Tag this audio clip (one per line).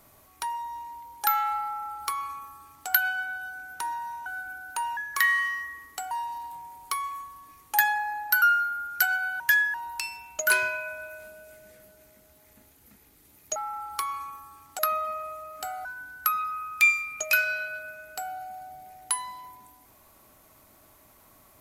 background-sound
box
creepy
dramatic
ghost
Gothic
haunted
Music
nightmare
phantom
scary
sinister
spooky
suspense
terrifying
terror
weird